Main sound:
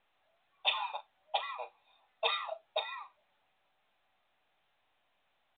cough